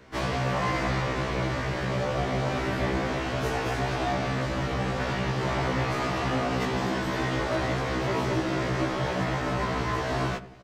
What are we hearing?
BenCarlson&MattPrince MallRecording Sat 4.2 #4
Recorded on the first floor bench in North Park Mall on Saturday, April 2, 2011 at 11:45 AM
Temporal Density: 5
Polyphony Density: 3
Business: 4
Order(0) to Chaos(10): 4